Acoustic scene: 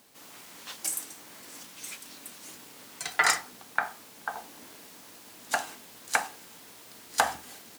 kitchen